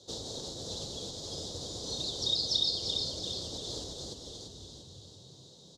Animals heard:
Hermit Thrush, Mourning Warbler, Red-eyed Vireo